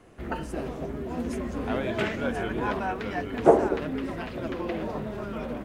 The sound of competitive boules during the French National Championships 2007. Includes the sounds of boules hitting each other and the backboard as well as the voices of the players.
atmosphere, field-recording, france, boules, ambience, speech